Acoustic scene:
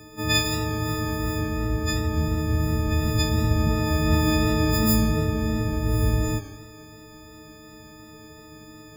bus